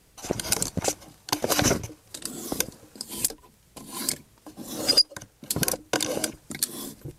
Clothes & hangers moving in a wardrobe
A sound effect of clothes being moved along the wardrobe rail
rail, clothes, clothing, hanger, wardrobe, closet